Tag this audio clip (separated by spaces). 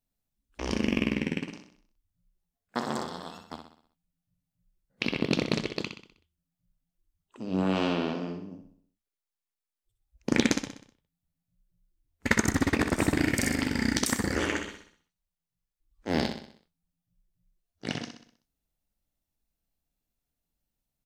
fart gas farts flatulate poot farting flatulation